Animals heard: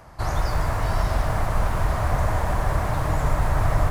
American Goldfinch